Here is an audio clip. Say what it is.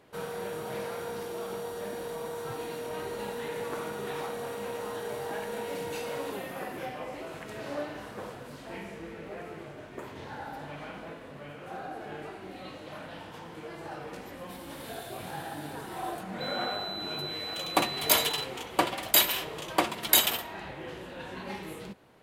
20141126 coffeedispenser H2nextXY
Sound Description: Münzeinwurf, Becher füllen
Recording Device: Zoom H2next with xy-capsule
Location: Universität zu Köln, Humanwissenschaftliche Fakultät, HF 216 (UG, Café Chaos)
Lat: 6.919167
Lon: 50.931111
Date Recorded: 2014-11-26
Recorded by: Saskia Kempf and edited by: Tim Meyer
Field-Recording, kitchen